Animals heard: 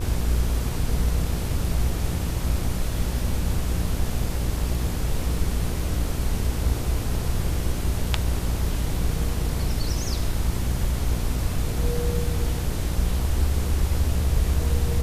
Magnolia Warbler